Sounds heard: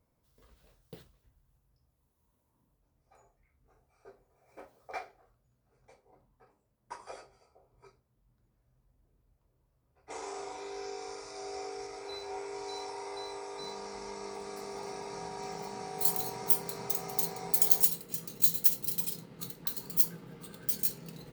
coffee machine, cutlery dishes, footsteps, microwave